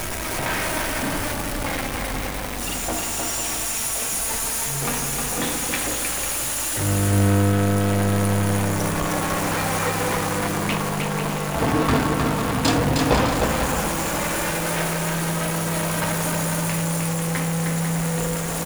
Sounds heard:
footsteps, microwave, running water, wardrobe drawer open close